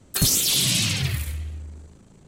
Synthetic Sound Design, created for an Indie Game
Credits: Sabian Hibbs : Sound Designer
Light Saber Sounds